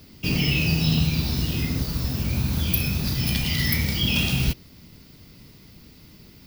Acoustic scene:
park